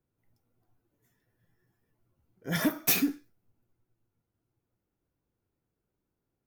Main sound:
sneeze